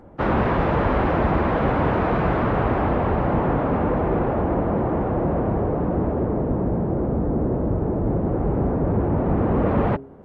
Made with modular synth
analog, experimental, modular